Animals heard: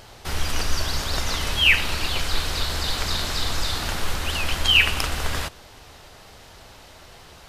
Chestnut-sided Warbler, Ovenbird, Red-eyed Vireo, Veery, Wood Thrush